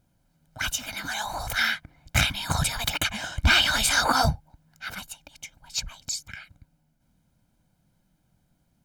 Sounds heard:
whispering, human voice